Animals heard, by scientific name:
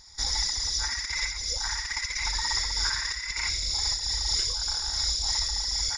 Boana albopunctata